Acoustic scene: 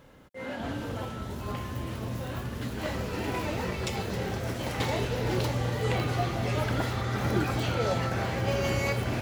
crowded indoor